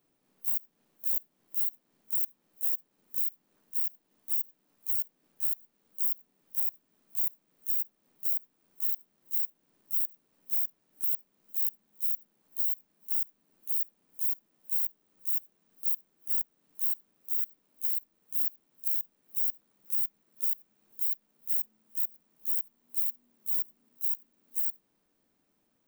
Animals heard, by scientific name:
Pseudosubria bispinosa